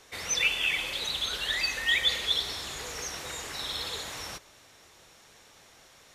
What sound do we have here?
muchty birds1
The Sound of birdsong recorded in woodland near Auchtermuchty, Fife, Scotland.
Recorded on a Sharp MD-SR40H mini disc with a Audio Technica ART25 stereo microphone
birds, birdsong, countryside, rural